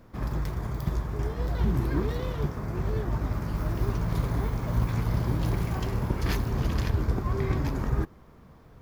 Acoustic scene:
residential area